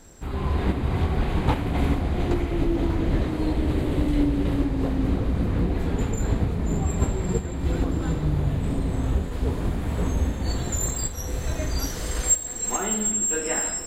London Underground: Circle line ambience
Sound of the Circle Line on the London Underground 'Tube' system. Recorded with binaural microphones on the train.
metro, england, train, station, subway, binaural, departing, field-recording, rail, transport, underground, london, railway-station, platform, arrival, railway, trains, london-underground, headphones, departure, tube, announcement